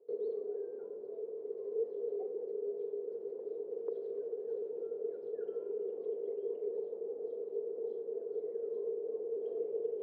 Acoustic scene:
park